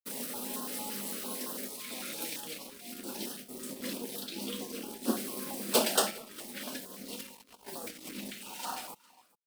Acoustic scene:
kitchen